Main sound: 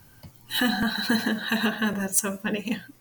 laughter